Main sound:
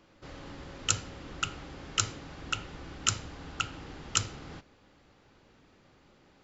valve